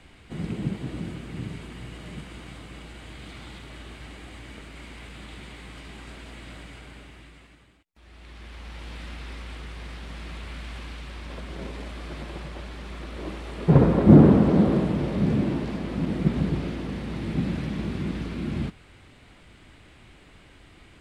Thunderclaps from a violent thunderstorm.
1:18 - Recorded Spring of 1989 - Danbury CT - EV635 to Tascam Portastudio.